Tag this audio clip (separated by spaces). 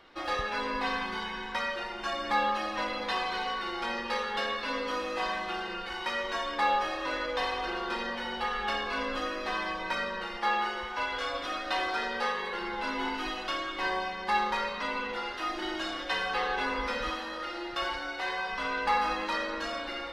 churchbells close bell bells